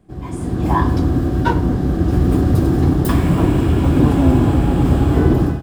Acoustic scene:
subway